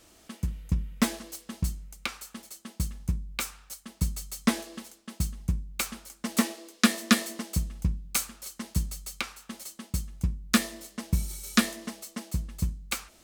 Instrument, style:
drum kit, latin